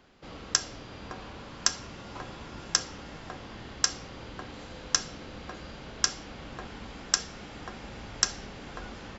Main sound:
valve